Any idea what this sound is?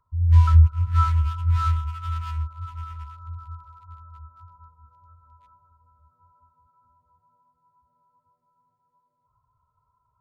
KFA19 100BPM
A collection of pads and atmospheres created with an H4N Zoom Recorder and Ableton Live